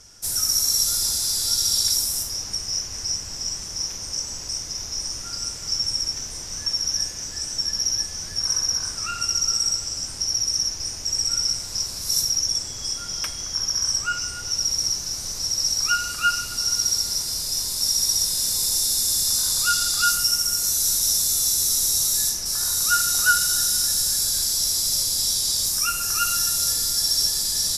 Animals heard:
Plain-winged Antshrike, White-throated Toucan, unidentified bird